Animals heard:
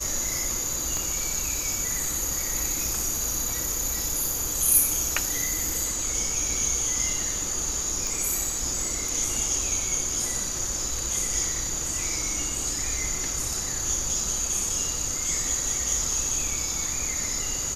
Hauxwell's Thrush, unidentified bird